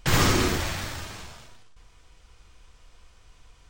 hookbomb impact
sounds, game, games